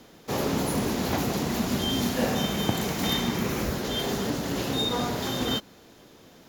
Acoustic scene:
subway station